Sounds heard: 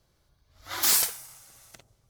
fireworks, explosion